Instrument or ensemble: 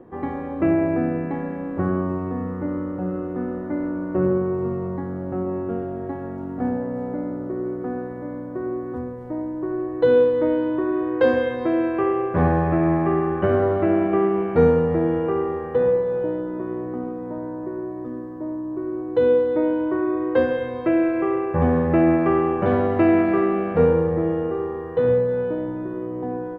solo piano